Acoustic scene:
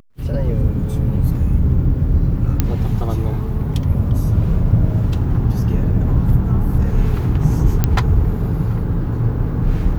car